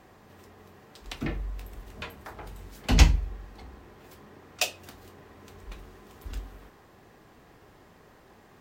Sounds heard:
door open close, footsteps, light switch